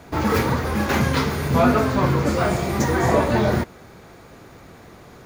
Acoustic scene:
cafe